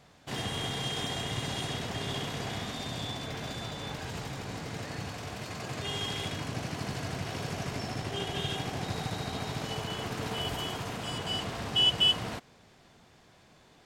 Recording of India's Allahabad traffic in M/S Stereo.
background, car, chaos, city, horn, India, motor, scooter, traffic, voices